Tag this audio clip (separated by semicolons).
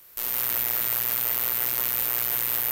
sparkle; eletric; electric-arc; electronic; buzz; sparks; loop